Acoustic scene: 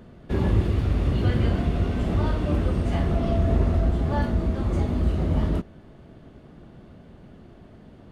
subway